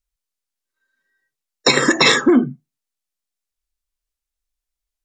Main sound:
cough